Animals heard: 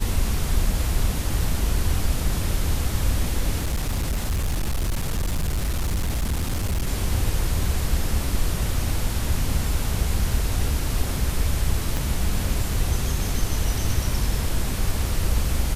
Downy Woodpecker